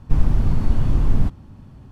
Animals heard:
Black-throated Green Warbler, Red-eyed Vireo